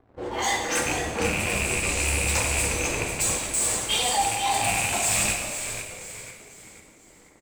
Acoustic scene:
elevator